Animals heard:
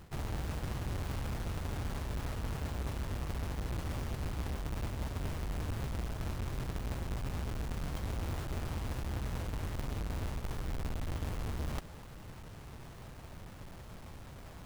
Gray Catbird